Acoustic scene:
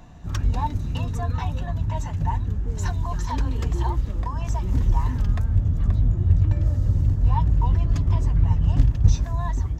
car